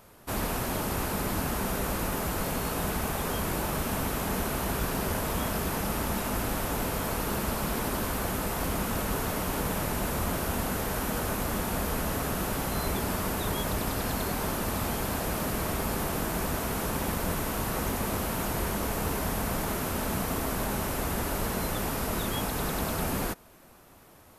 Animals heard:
White-crowned Sparrow, unidentified bird